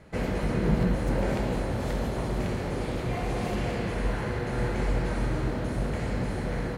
Interior Estação de Metro Roma-Areeiro
Metro station "Roma-Areeiro" in Lisbon.
Ambiente sound.
AMB, city, field-recording, Int, Lisboa, lisbon, metro, ms, stereo, train